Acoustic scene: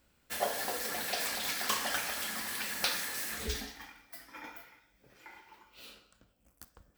restroom